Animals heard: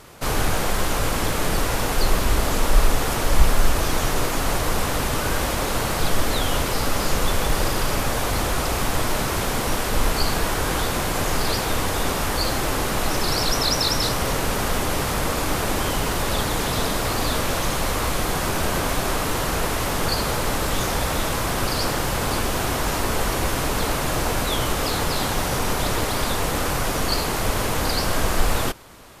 Dusky Flycatcher, Fox Sparrow, MacGillivray's Warbler, Mountain Quail, Spotted Towhee